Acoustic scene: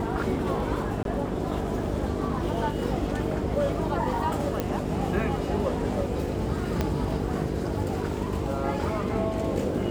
crowded indoor